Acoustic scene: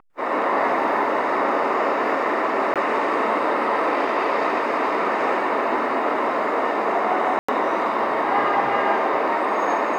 street